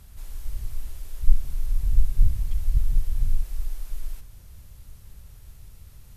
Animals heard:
unidentified bird